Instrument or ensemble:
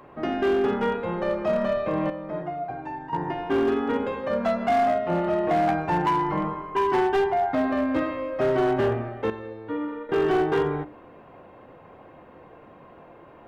solo piano